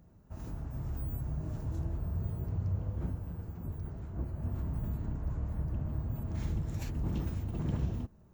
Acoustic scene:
bus